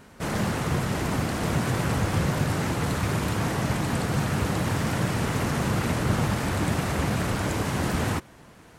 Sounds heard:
stream, water